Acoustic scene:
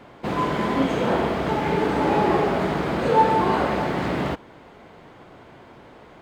subway station